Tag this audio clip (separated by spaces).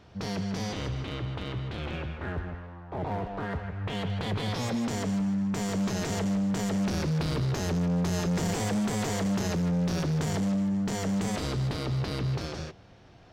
ambient backdrop background bass bleep blip dirty electro glitch idm melody nord resonant rythm soundscape tonal